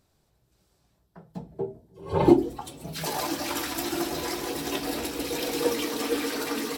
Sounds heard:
toilet flushing